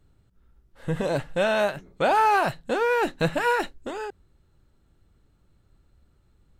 A buch of different tones of expressions.